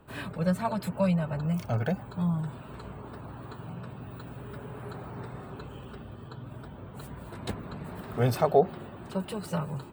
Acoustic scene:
car